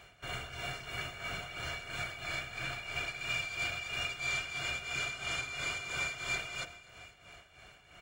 baby birth showerkillextended
Demonic forces from another dimension try to break through to our world through the shower in the hospital room... or it's a crappy plumbing job.
field-recording, hospital, maternity